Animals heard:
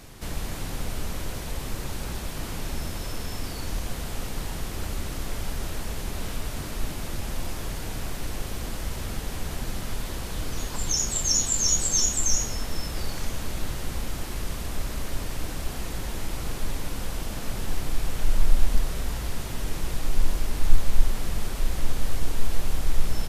Black-throated Green Warbler, Ovenbird, Yellow-bellied Flycatcher